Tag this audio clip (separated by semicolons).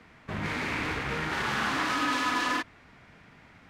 ambient; background; d; dark; dee-m; drastic; ey; glitch; harsh; idm; m; noise; pressy; processed; soundscape; virtual